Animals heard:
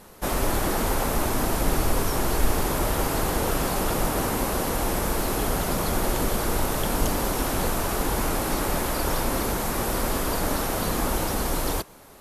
Yellow-fronted Canary